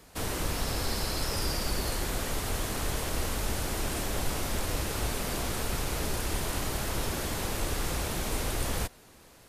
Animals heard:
Orange-crowned Warbler